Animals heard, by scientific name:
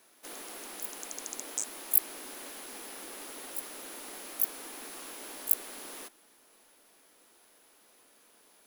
Pholidoptera griseoaptera